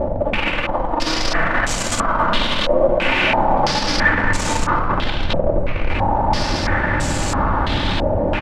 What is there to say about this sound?
Designa Factory Sounds0003
field-recording factory machines
factory, field-recording, machine